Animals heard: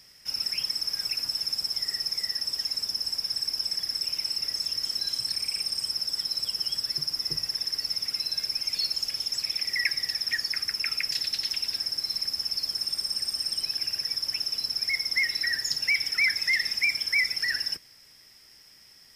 Red-chested Cuckoo